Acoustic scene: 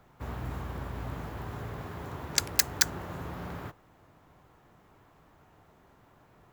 residential area